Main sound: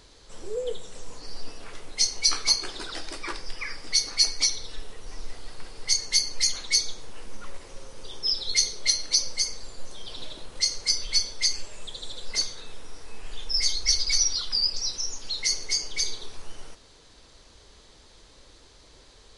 violin